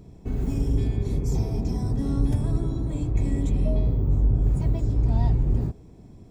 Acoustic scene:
car